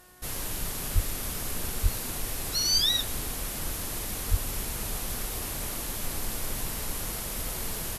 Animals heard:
Hawaii Amakihi